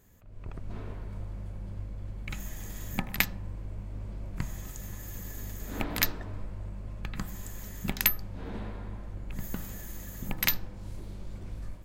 STE-002 Fountain Button + Water falling
Actioning the button of a water fountain from the university + the sound of water falling